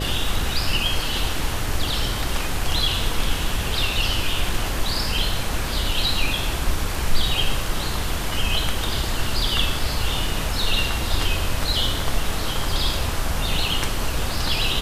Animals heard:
Red-eyed Vireo